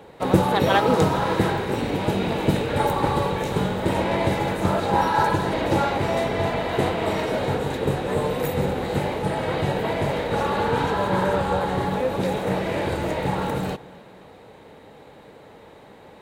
20061222.christmas.ambiance.02
street ambiance during Christmas at Tetuan St, Seville. Voices of people passing, and an amateur chorus in a street performance sings a traditional folk song